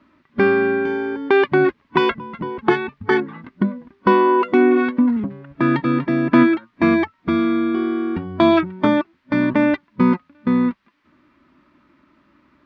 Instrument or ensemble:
acoustic guitar